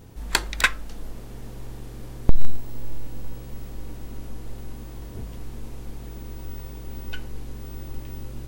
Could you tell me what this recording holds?
TV - Turned on and off
Television turned on and off
Turned, TV, off